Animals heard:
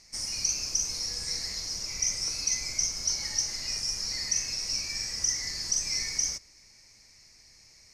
Gray-fronted Dove, Hauxwell's Thrush, Long-billed Woodcreeper, Screaming Piha